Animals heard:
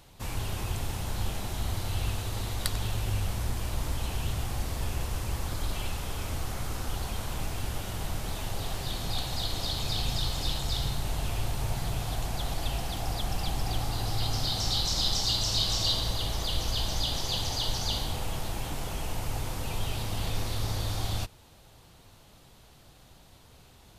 Ovenbird, Red-eyed Vireo